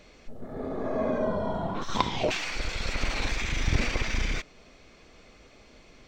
wind gurgle
Weird distorted voice. Kind of sounds like wind and gurgling. Recorded with a cheap Labtec LVA-8450 headset, processed in Audacity.
gurgle, distorted, wind, creepy, weird, processed, mouth